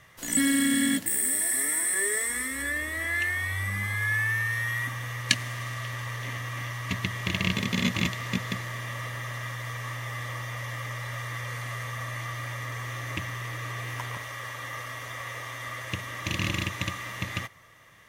A Seagate hard drive manufactured in 2005 close up; spin up, writing, spin down. (st3320820as)